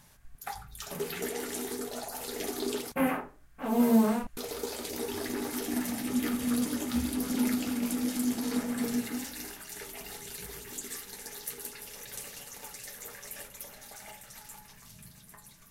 Homemade pee and fart sound
fart, bathroom, pee, Toilet